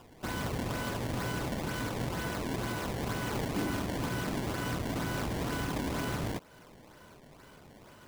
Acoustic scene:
elevator